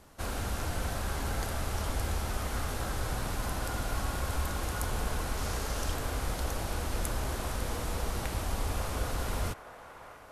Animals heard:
Canada Goose